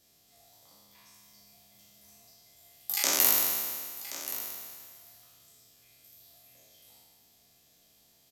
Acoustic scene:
kitchen